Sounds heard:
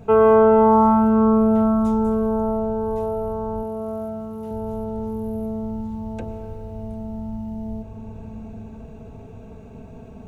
piano, keyboard (musical), musical instrument, music